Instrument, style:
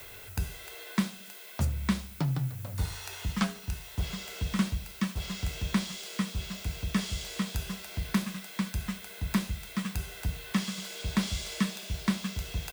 drum kit, rock